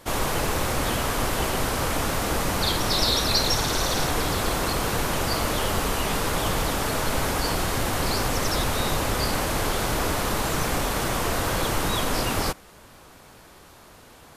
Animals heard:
Dusky Flycatcher, Fox Sparrow, MacGillivray's Warbler, Mountain Chickadee, Mountain Quail, Western Tanager